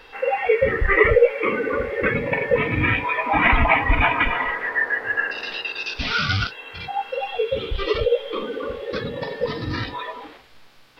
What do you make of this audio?
Right, so the Kaoss-pad is out of the drawer, out of it's box and with new batteries... and it is desperate for some action.
I took the previous Continuum-1 file from thatjeffcarter:
I loaded it up to Audacity and cut up what I thought were the 'best bits'. i loaded these clips on to Ableton Live into individual clip slots, spred over 3 channels. I configured a 4th channel so that it would take sound input from "ext in" and record it (but not output any sound, i.e., monitoring off).
Finnaly, I plugged the Kaoss Pad input to my laptop soundcard output and the Kaoss Pad outpur back into the soundcard input. I connected headphones to the Kaoss Pad so I could monitor what I was doing.
Then it was a matter of triggering clips in an almost random way, giving the Kaoss Pad selector button a twist and applying an effect for a bit while fiddling with the XY pad. Then switch to a different effect... and so on.
Mostly I applied filters, granular and looping effects.